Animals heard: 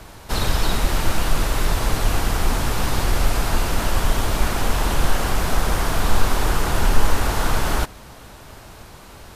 Ovenbird